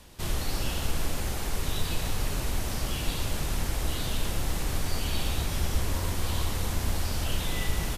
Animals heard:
Black-throated Green Warbler, Hermit Thrush, Ovenbird, Red-eyed Vireo